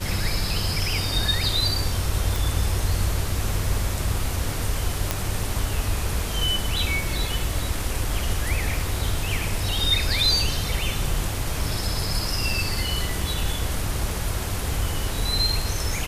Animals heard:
Black-headed Grosbeak, Hermit Thrush, Orange-crowned Warbler